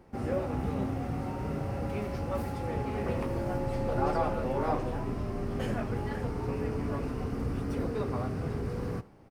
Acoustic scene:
subway